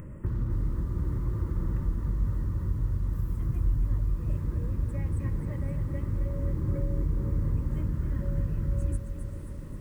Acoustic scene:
car